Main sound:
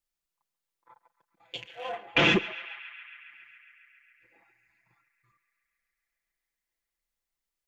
cough